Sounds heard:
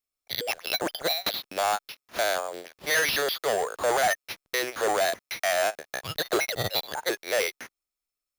speech, human voice